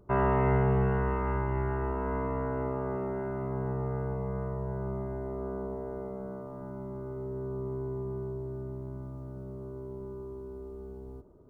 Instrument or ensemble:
grand piano